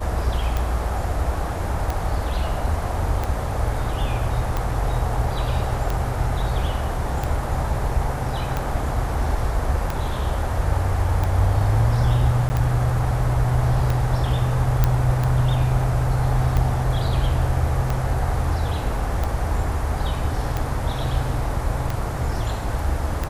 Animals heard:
Red-eyed Vireo